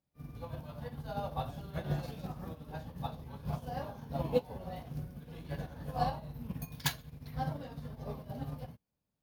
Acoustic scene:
crowded indoor